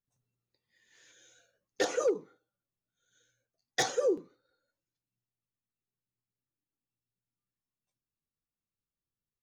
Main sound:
sneeze